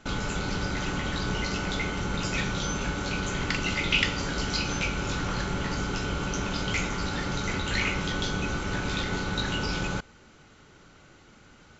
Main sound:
pump